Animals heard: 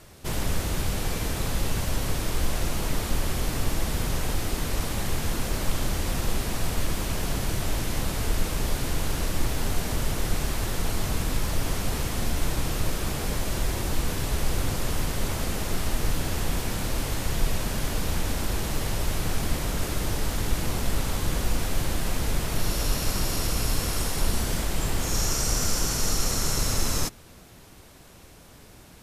Red Squirrel